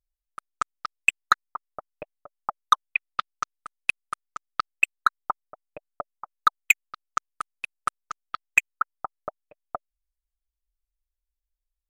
I made a click track sound. Then I increased the speed of sound and finally I added tremolo and Wahwah effects
sound, click, track